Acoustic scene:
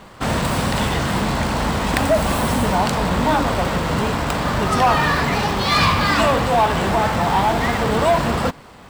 residential area